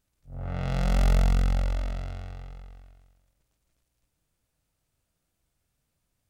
Sound made with the Arturia Minibrute.
analog, minibrute, synth, synthesizer, synthetic